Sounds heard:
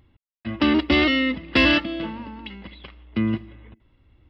guitar, plucked string instrument, musical instrument, music